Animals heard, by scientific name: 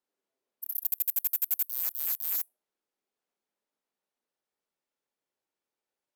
Neocallicrania selligera